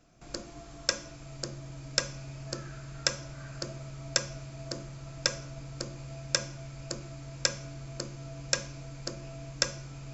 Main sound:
valve